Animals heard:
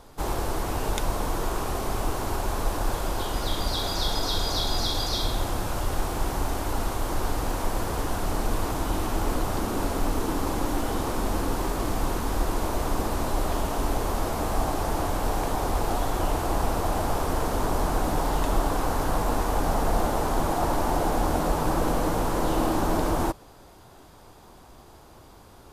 Blue-headed Vireo, Ovenbird